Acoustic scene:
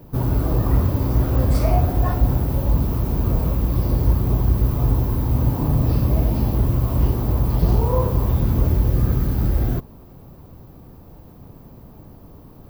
residential area